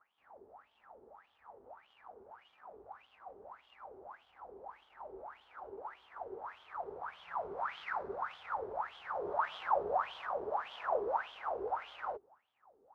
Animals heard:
American Robin